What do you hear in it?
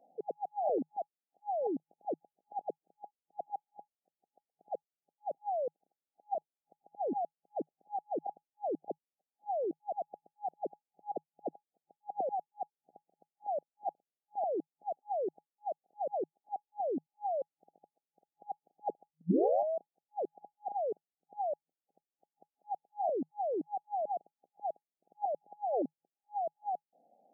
testing new generator. this one seems to imitate geomagmetic whistlers.